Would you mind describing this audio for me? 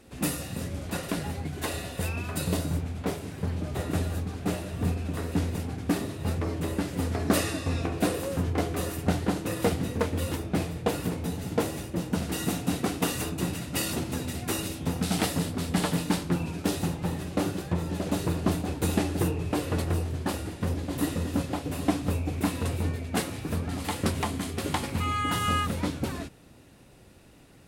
batucada cercana
trompetas
canto por el león
1..2..3.. educación! educación!